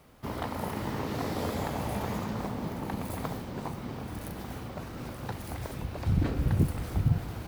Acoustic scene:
residential area